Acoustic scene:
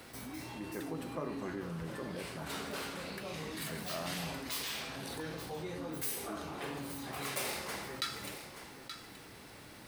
crowded indoor